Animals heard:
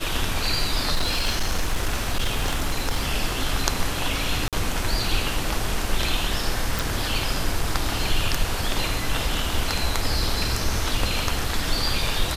Black-throated Blue Warbler, Eastern Wood pewee, Hairy Woodpecker, Red-eyed Vireo